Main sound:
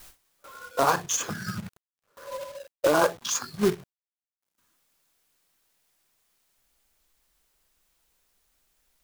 sneeze